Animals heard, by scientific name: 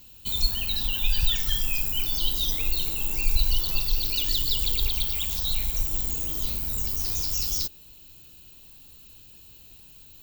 Roeseliana roeselii